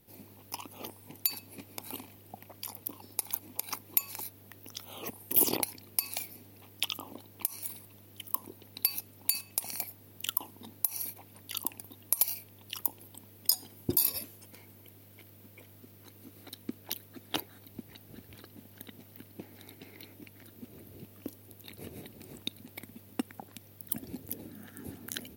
Swallowing cereals
Some spoon sounds can be heard.
breakfast, cereals, chew, chewing, food, morning, spoon, swallowing